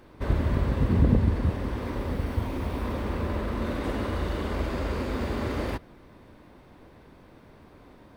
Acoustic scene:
street